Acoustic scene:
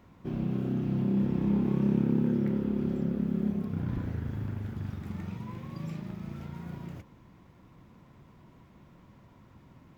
residential area